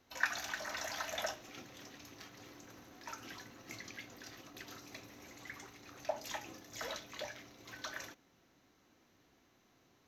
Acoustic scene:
kitchen